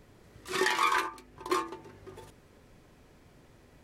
Rolling Can 32
Sounds made by rolling cans of various sizes and types along a concrete surface.